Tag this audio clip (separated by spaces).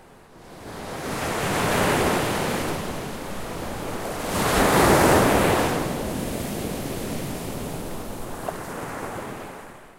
edited ocean-sounds